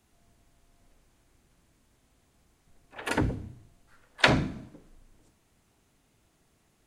DoorOpenClose-EDITED
A few different times of opening and closing an office door.